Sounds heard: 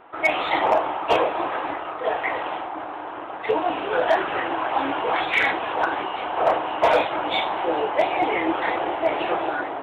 subway and metro and underground, rail transport, vehicle